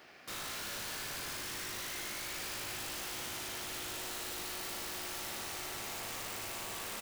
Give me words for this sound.
THE REAL VIRUS 01 - HARD FILTER SWEEP LEAD DISTOLANIA is a multisample created with my Access Virus TI, a fabulously sounding synth! Is is a hard distorted sound with a filter sweep. An excellent lead sound. Quite harsh, not for sensitive people. Enjoy!